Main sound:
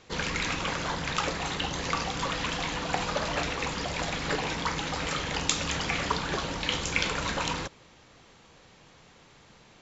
pump